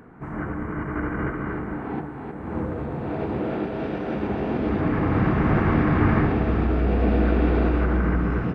nightmare drone
Ancient 2010 guitar recording and mangling utilising my trusty Line 6 POD X3, different takes with different effects mixed into a terrifying sound design composition.
dark, terror, spooky, creepy, ominous, monstrous, eldritch, horror, fear, mysterious, terrifying, suspense